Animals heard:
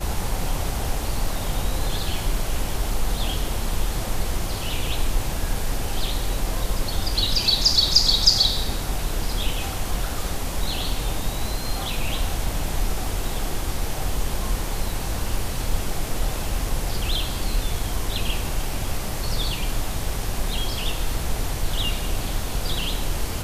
Eastern Wood pewee, Ovenbird, Red-eyed Vireo